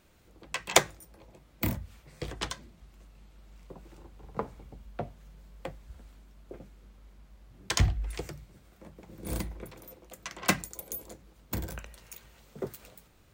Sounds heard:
door open close, footsteps, keychain